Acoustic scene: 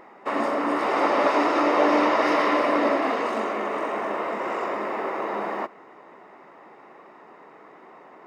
street